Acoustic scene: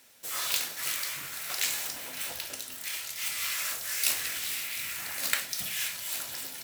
restroom